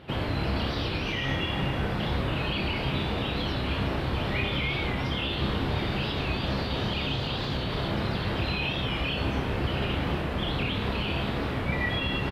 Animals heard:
Black-throated Blue Warbler, Black-throated Green Warbler, Eastern Wood pewee, Ovenbird, Red-eyed Vireo, Wood Thrush